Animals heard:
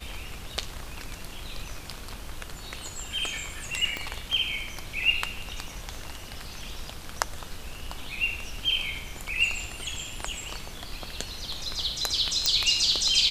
American Robin, Black-capped Chickadee, Blackburnian Warbler, Ovenbird, Red-eyed Vireo